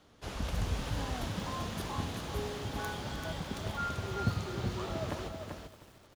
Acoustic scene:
park